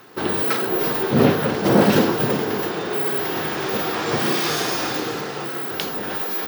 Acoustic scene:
bus